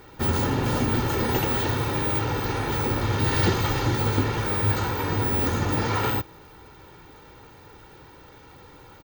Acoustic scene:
bus